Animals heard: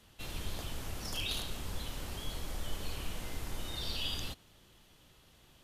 Blue-headed Vireo, Hermit Thrush, Red-eyed Vireo